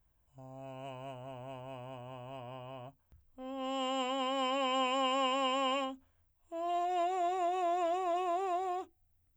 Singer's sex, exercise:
male, long tones